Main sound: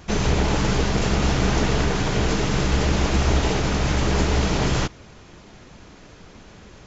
fan